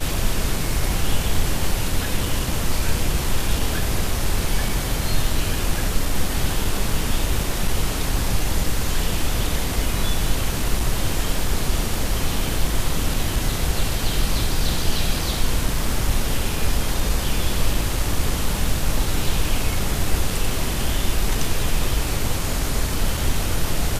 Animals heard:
Ovenbird, Red-eyed Vireo